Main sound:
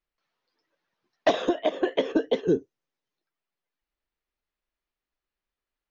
cough